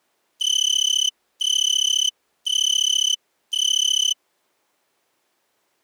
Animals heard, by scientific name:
Oecanthus pellucens